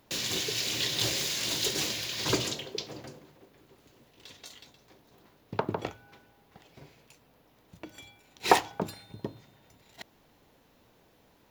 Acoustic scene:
kitchen